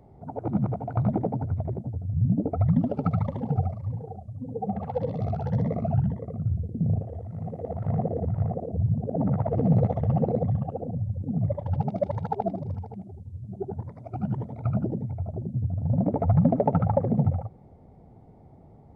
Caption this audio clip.
beneath alien waves, its liquid, but it ain't water....oh and its from 1950